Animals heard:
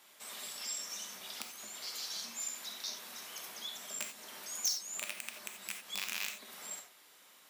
Tawny-flanked Prinia